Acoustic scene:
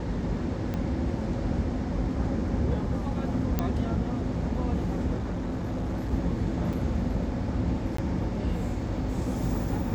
subway